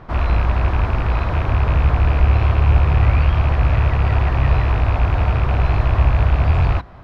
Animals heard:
Northern Cardinal